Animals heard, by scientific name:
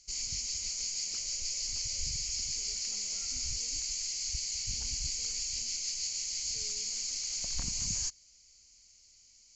Cicada orni